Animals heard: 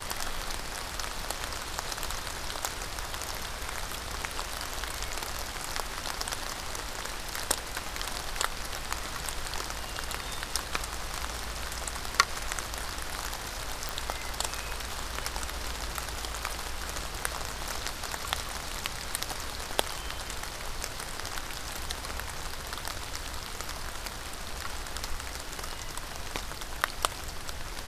Hermit Thrush